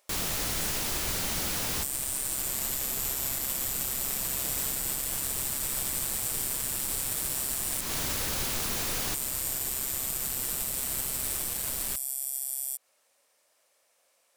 Tatto maschine recorded from a distance of 30 cm.
Used equipment: SD 633, MKH 416